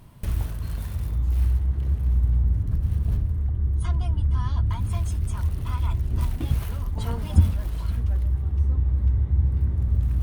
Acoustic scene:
car